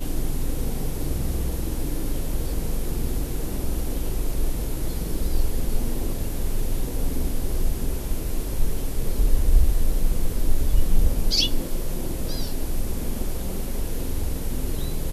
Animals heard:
Hawaii Amakihi